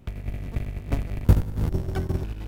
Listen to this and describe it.
04 coil loop
ambient, coil, drum, loop